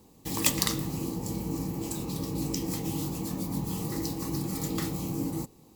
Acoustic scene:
restroom